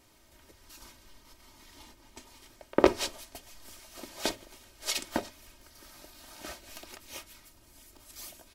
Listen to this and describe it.
lino 11d sneakers onoff
Putting sneakers on/off on linoleum. Recorded with a ZOOM H2 in a basement of a house, normalized with Audacity.